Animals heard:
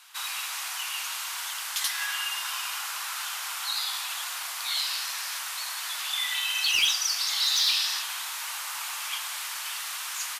American Robin, Blue-headed Vireo, Chestnut-sided Warbler, Eastern Wood pewee, Red-eyed Vireo, Wood Thrush